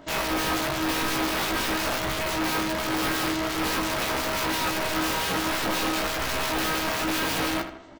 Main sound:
fan